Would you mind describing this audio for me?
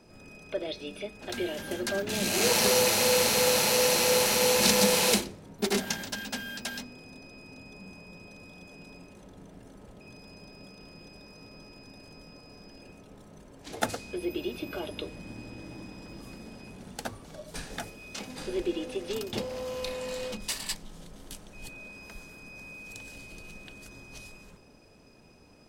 russian atm usage